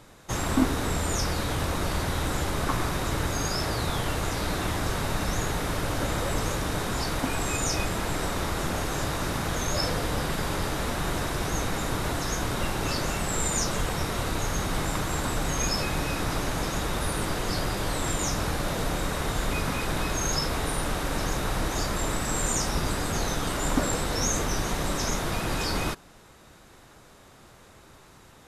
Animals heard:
Green Jay, Steely-vented Hummingbird